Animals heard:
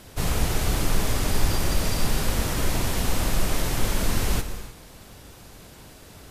Yellow-rumped Warbler